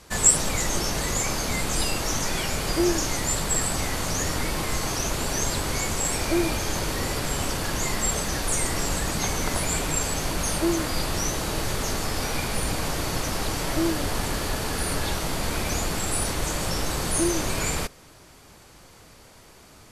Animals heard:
White-tipped Dove, Yellow-backed Oriole, unidentified bird